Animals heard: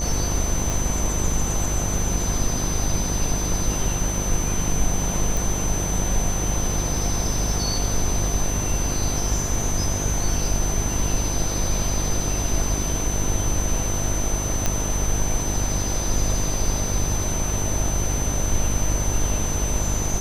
Black-throated Blue Warbler, Black-throated Green Warbler, Brown Creeper, Chipping Sparrow, Dark-eyed Junco